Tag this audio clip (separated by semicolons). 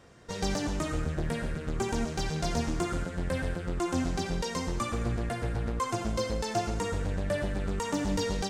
LemonDAW; Software; Tracker